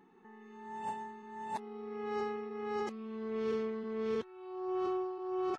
EVM grand piano sounding nice
melodic, piano, reversed, reversed-piano